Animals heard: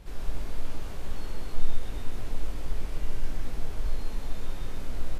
Black-capped Chickadee